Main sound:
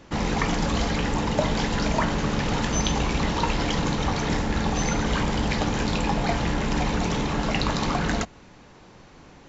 pump